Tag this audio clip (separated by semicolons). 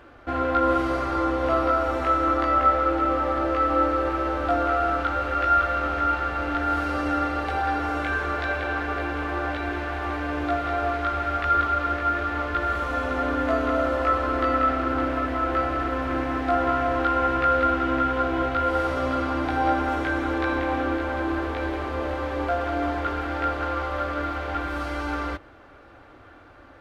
ambient; downtempo; instrumental; relax; space